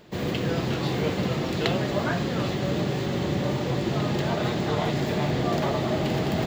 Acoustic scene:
subway